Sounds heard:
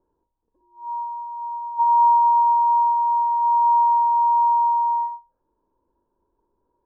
wind instrument and woodwind instrument, musical instrument, music